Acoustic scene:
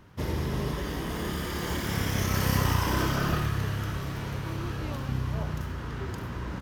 residential area